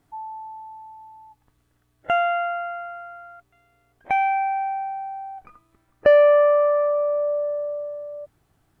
Electric Guitar Single Notes Direct into Avalon M5
Telecaster recorded directly through an Avalon M5 into an Apogee Duet
preamp, studio, duet, electric-guitar, avalon, m5